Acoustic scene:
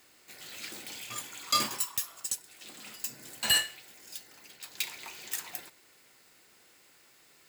kitchen